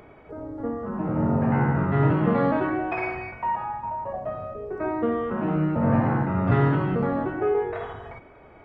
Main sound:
piano